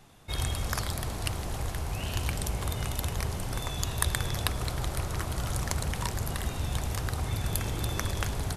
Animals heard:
Blue Jay, Great Crested Flycatcher, Wood Thrush